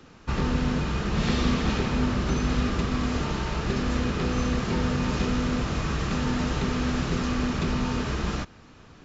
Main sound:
slide rail